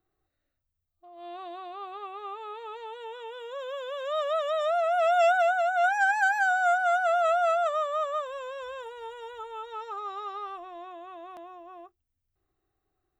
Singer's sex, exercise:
female, scales